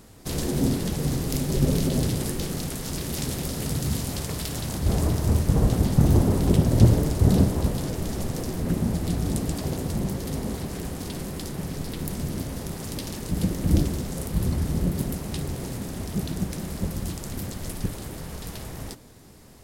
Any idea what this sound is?
Field-recording of thunderstorm starting with heavy rain.
flash, thunderstorm, field-recording, rain, nature, thunder-storm, weather, thunder, raining, storm, lightning